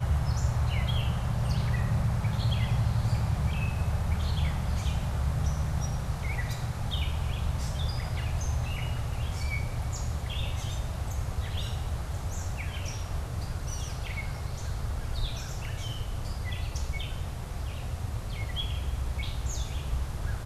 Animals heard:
Gray Catbird, Red-eyed Vireo